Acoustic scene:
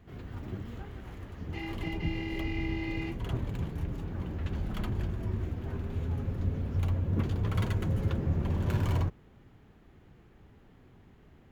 bus